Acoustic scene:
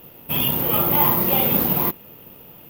subway station